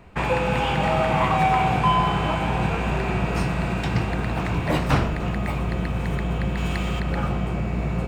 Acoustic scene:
subway